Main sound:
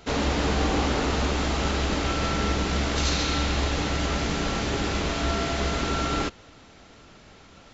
fan